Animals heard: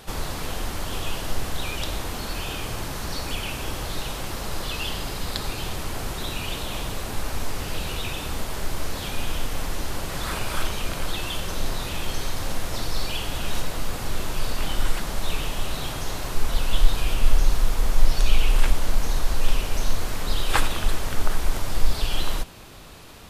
Pine Warbler, Red-eyed Vireo